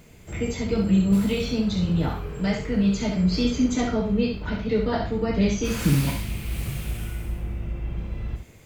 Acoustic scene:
bus